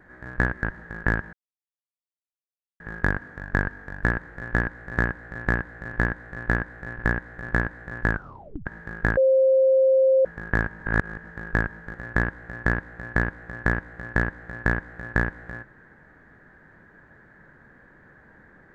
This is the intro-bassline that you need, if you wanna create or mix the electro-track "Happy Siren". This bassline fits to the next two Synths!!!
minimal, synth, bpm, electro-house, delay, 120, electro, bassline, house